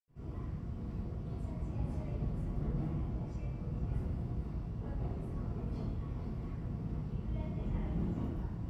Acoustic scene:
subway